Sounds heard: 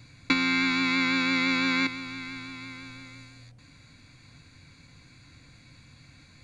keyboard (musical), musical instrument, music